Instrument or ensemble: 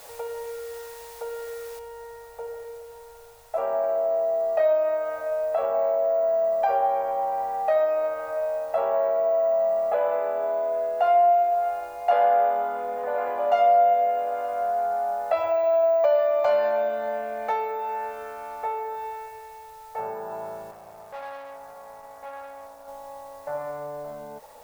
solo piano